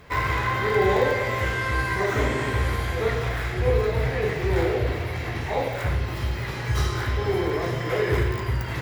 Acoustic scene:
crowded indoor